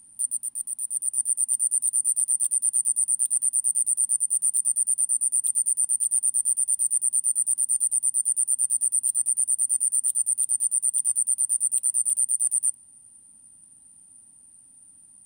Night Cricket (single)
This night cricket has entered inside my sink.. I don't know how and why! I recorded it as my computer wasn't far. You can hear it's inside the sink and its wings are touching the inside of the sink.
ntg3+ into RME babyfacepro
night, cricket, insects, summer, nature, crickets